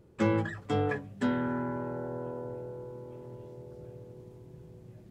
YVONNE Guitar powerchords
The sound of power chords on a guitar.
chords, Guitar, power, Strings